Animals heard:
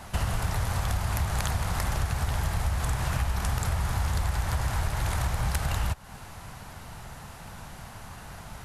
Veery